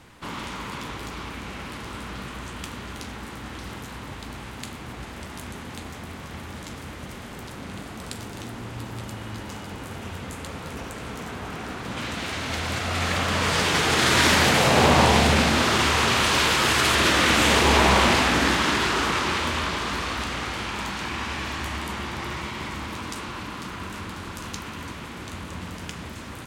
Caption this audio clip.
2012-04-05 rainy night by a bank
On a rainy evening I set up my mics under a roof near a street and recorded the traffic going past. The street is one way and the traffic passes from right to left. Recorded with AT4021 mics into a modified Marantz PMD661 and edited with Reason.
bus, cityscape, drip, field-recording, phonography, rain, splash, street, traffic, truck